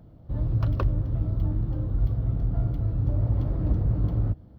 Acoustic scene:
car